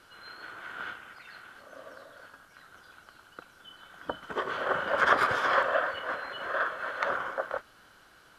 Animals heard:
Apapane